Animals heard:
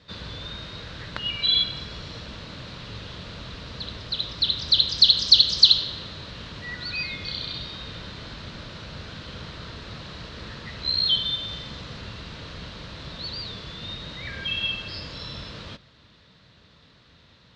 Eastern Wood pewee, Ovenbird, Wood Thrush